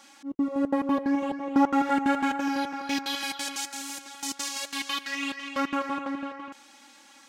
6 ca dnb layers
These are 175 bpm synth layers background music could be brought forward in your mix and used as a synth lead could be used with drum and bass.
techno, electronic, dance, drum, trance, fx, atmosphere, loop, music, layers, electro, rave, sound, house, club, beat, synth, bass, effect